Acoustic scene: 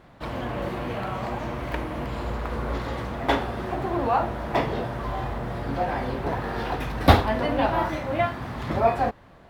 cafe